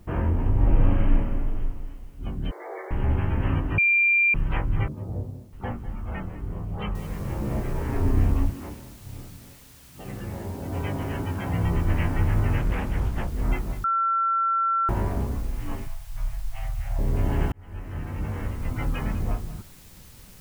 What if V'ger Spoke?
This emulates the ambient noise of a planet sized computer and its associated gargantuan processes. I aimed for a "What if" scenario. What if V'ger could speak to other similar artificial entities of enormous size and complexity.
Originally recorded on Zoom H2. The sound was originally a styrofoam take-out container which I pressed down on and released several times. I then filtered it.
alien, aliens, alternative, background, computer, dimensional, eerie, fiction, odd, otherworldly, planet, planets, plastic, science, science-fiction, sci-fi, scifi, sfx, sounds, strange, weird, zoom